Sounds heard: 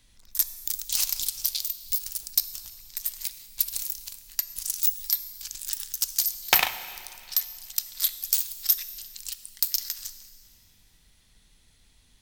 coin (dropping), domestic sounds and home sounds